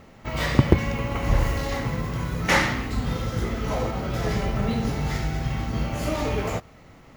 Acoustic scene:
cafe